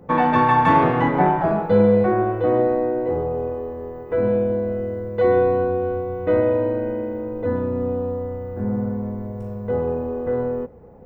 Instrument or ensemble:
solo piano